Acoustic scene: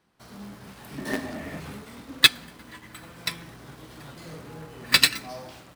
crowded indoor